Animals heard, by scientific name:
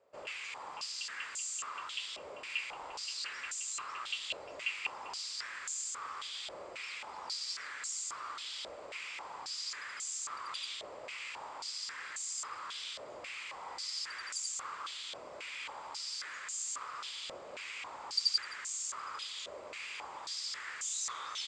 Sphaenorhynchus surdus